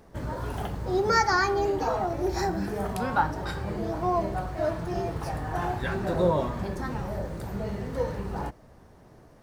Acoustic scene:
restaurant